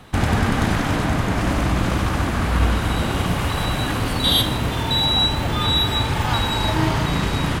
Night traffic Kerala Road 1
Recorded using Zoom H4N Pro. traffic ambience at night. Kerala Roads. Cars, Truck, Bikes passing
street, noise, car, ambience, road, field-recording, city, cars, traffic